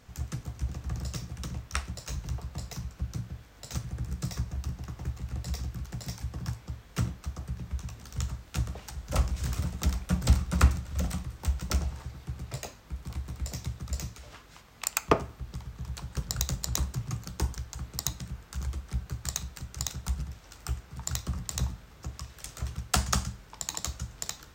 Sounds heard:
keyboard typing